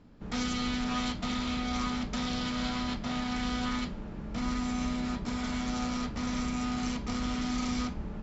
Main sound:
slide rail